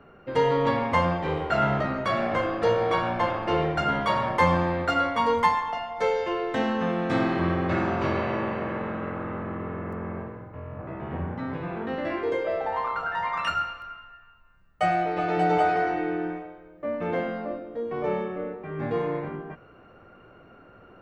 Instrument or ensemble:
solo piano